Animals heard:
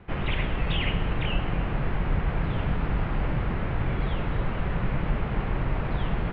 Western Tanager